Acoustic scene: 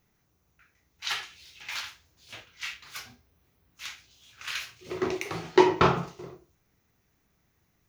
restroom